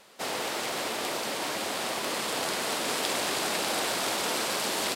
Wind blowing through cottonwood trees on a hot June day in a canyon in Grand Staircase/Escalante National Monument, Utah. This recording is a combination of three recordings I made with a Tascam DR-40. I cut out any mic noise and removed some of the lower frequencies to reduce mic noise. You can hear the leaves clattering together pretty well, and no cars or airplane noise.
ambience, breeze, canyon, cottonwoods, desert, field-recording, nature, trees, weather, wind